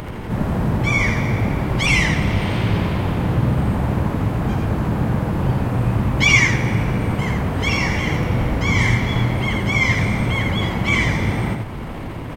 Small flock of seagulls, 10-15, flying round making noice. Aprox. 3-50 m from my Zoom H4N. Recorded in a city. City ambience and some from a nearby building site.
birdnoice, birds, field-recording, flock, seagull